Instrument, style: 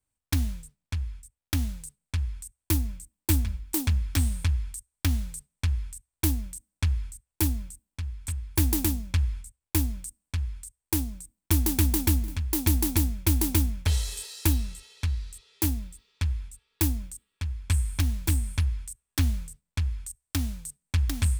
drum kit, rock